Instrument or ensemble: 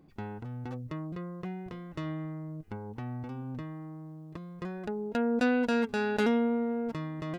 acoustic guitar